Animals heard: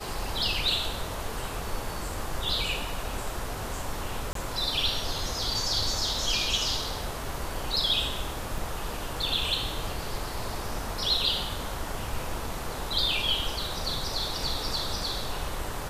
Black-throated Blue Warbler, Black-throated Green Warbler, Ovenbird, Red-eyed Vireo